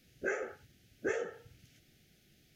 Distant Dog Barks
A dog barking a bit of distance away.